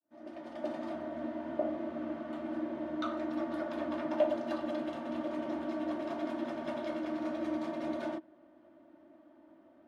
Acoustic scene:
restroom